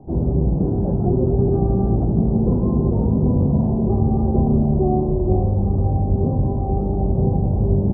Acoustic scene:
street